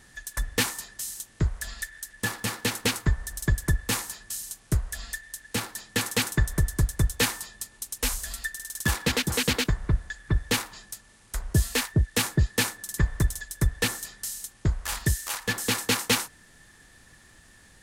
10 bars at 145 BPM. Dirty trap beat. Every bar is different...I found an old demo with tons of air and dirt and put some new clean drums over it and a bell-like sound on top. No compression.